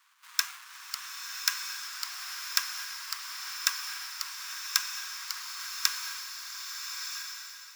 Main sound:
valve